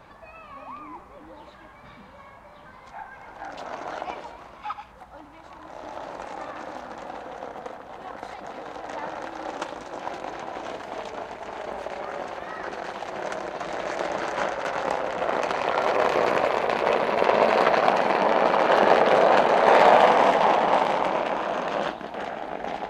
after school os.sobieskiego 06.04.2016
06.04.2016: soundwalk with my student (exercise during Ethnological Workshop: Anthropology of Sound). The Os. Sobieskiego in Poznań. Ambience of Os. Sobieskiego in front of the Snow White Preschool. Recordist: Zuzanna Pińczewska.
ambience, atmosphere, fieldrecording, Os, Pozna, Sobieskiego, soundscape, soundwalk